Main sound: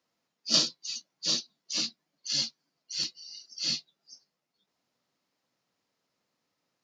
sniff